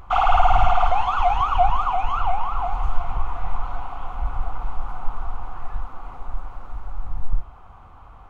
ambulance siren drone horn
NYC ambulance stuck in traffic, with drone horn and siren.